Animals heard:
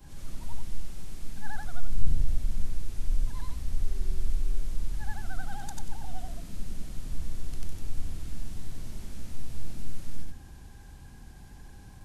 Hawaiian Petrel